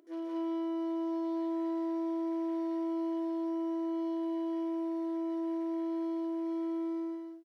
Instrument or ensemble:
tenor saxophone